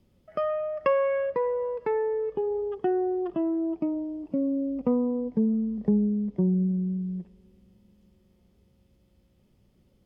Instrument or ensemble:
electric guitar